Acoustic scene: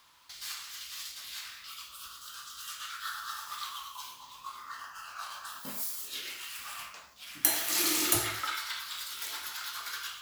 restroom